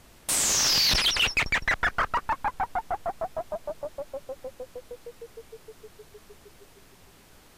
nord glitch 012
A noisy sound created with FM feedback using a Nord Modular synth. It is quite loud. Be nice to your ears.
fade, nord, noise